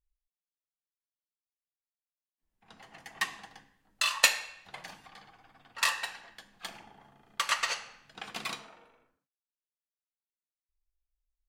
Sounds of plates. 5 of them. Strong noise.
Czech, Panska